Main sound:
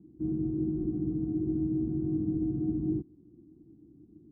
valve